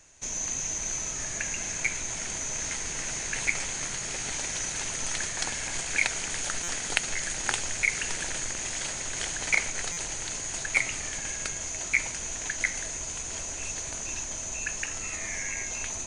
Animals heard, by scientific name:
Leptodactylus podicipinus, Physalaemus albonotatus, Pithecopus azureus